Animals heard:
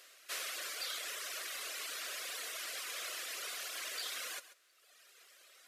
Yellow-bellied Flycatcher